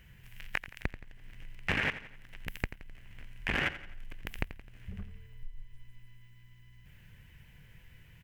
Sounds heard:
crackle